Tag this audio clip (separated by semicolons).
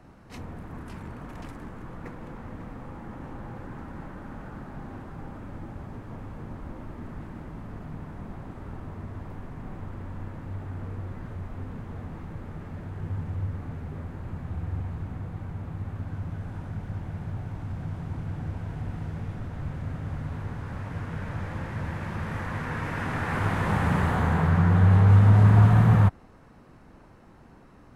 AudioDramaHub; City; field-recording; Los-Angeles; Street; traffic